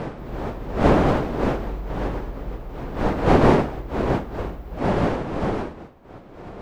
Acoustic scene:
elevator